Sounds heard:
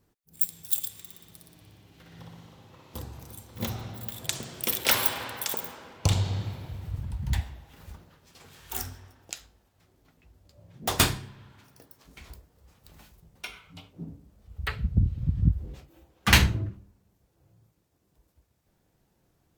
door open close, keychain, wardrobe drawer open close